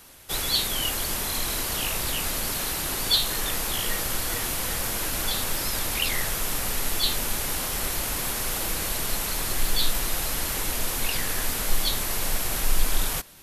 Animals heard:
Eurasian Skylark, Hawaii Amakihi